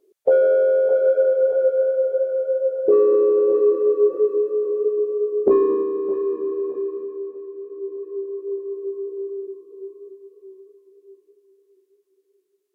made with vst instruments